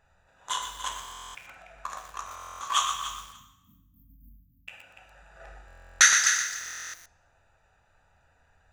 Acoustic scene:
restroom